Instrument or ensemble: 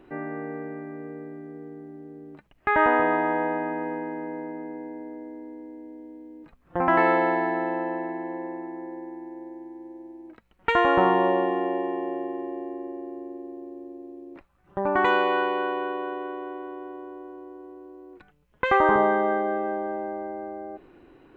electric guitar